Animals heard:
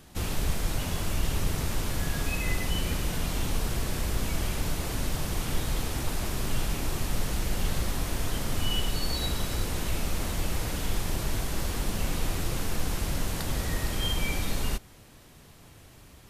Hermit Thrush